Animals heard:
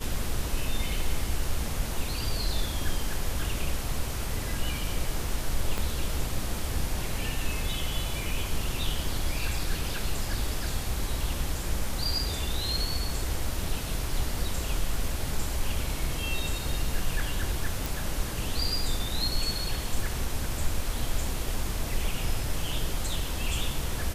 American Robin, Eastern Wood pewee, Hermit Thrush, Ovenbird, Scarlet Tanager, Wood Thrush